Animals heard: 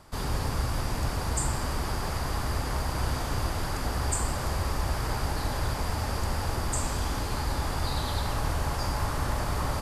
American Goldfinch, Northern Cardinal, unidentified bird